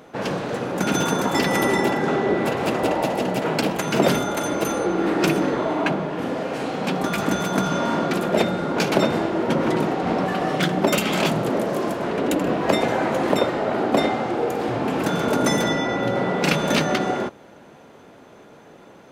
MM Project -10 Pinball
Musée Mécanique recording project - 10 Pinball
Pinball machines;
Fun Land from Gottlieb, 1968
Sing Along from Gottlieb, 1967
Olympics from Gottlieb, 1962
ball, Fun-Land, Gottlieb, machine, vintage, score, historic, silver, bumper, San-Francisco, Musee-Mecanique, arcade, Sing-Along, field-recording, old, Olympics, flipper, amusement, tilt, Fishermans